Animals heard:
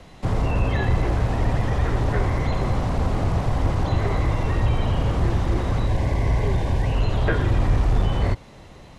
American Robin, Wood Thrush